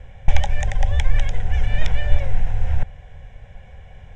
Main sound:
mosquito